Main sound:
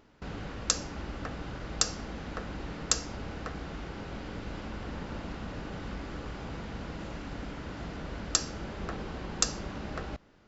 valve